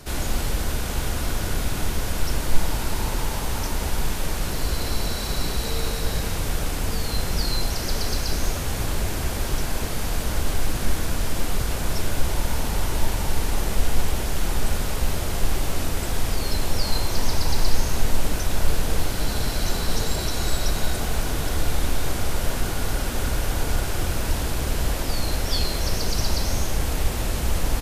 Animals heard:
Black-throated Blue Warbler, Pine Warbler